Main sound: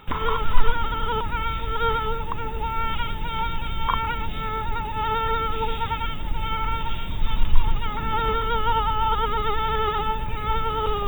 mosquito